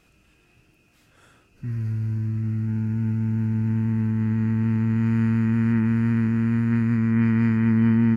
Deep Humming Noise
Me humming in a deep tone.